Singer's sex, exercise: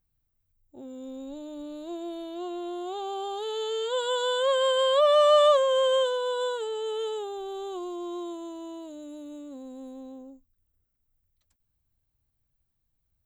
female, scales